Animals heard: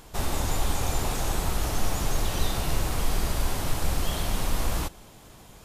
Blackburnian Warbler, Blue-headed Vireo, Brown Creeper